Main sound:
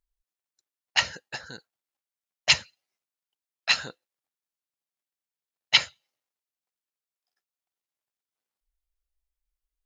cough